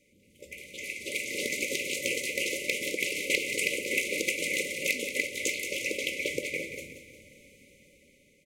Clapping at a small event in Portland OR, recorded on Tascam DR07
Clapping, crowd, public